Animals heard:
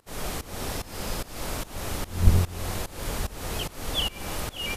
American Robin, Orange-crowned Warbler